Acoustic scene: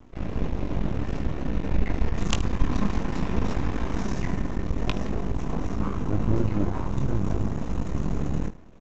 residential area